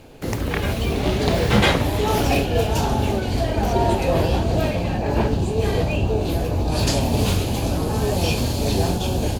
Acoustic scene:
crowded indoor